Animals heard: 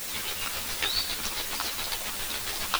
Iiwi